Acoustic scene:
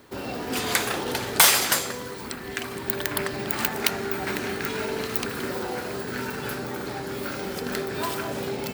crowded indoor